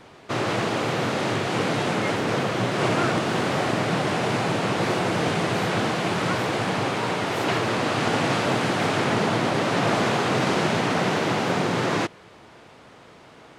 Ocean waves recorded from about 250 feet up. Because of the distance, the sound is as much about white noise as waves.